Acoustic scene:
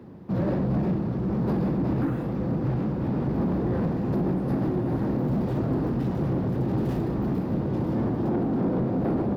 subway